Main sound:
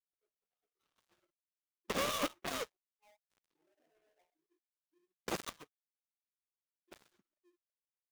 cough